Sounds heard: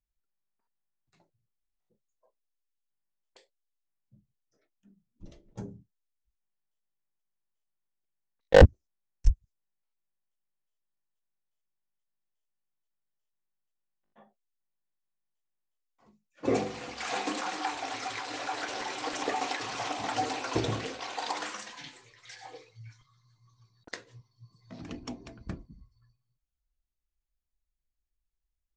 door open close, light switch, toilet flushing